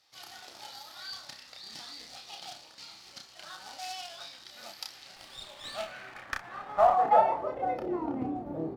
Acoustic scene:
park